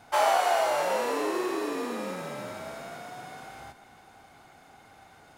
Noise Down 1
effect, fx, noise